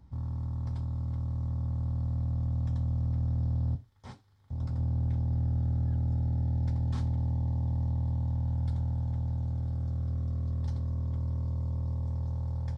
tube radio shortwave longwave noise low hum
Low hum noisy signal, captured on an old tube radio with a long antenna.